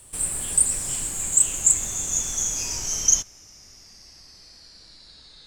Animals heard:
Dusky-capped Greenlet, Gray Antbird, Screaming Piha, unidentified bird